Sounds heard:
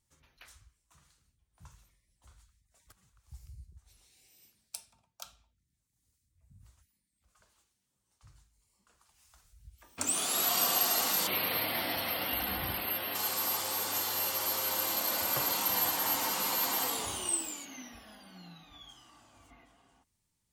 door open close, footsteps, light switch, vacuum cleaner